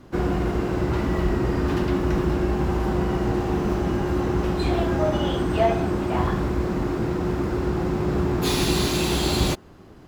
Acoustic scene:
subway